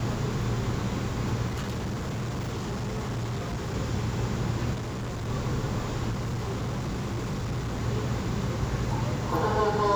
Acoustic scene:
subway